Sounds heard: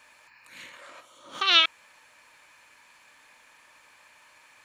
breathing, respiratory sounds